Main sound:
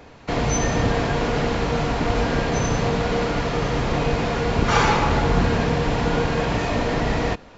fan